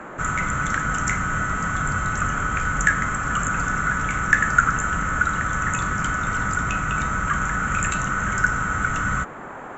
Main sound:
pump